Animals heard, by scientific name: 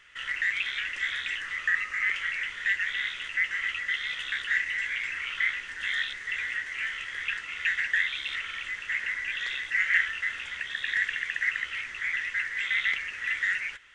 Boana bischoffi, Dendropsophus nahdereri, Scinax perereca, Sphaenorhynchus surdus